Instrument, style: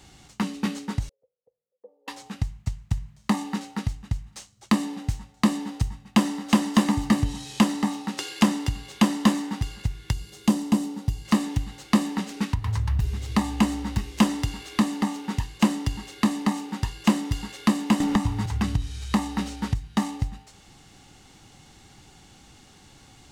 drum kit, latin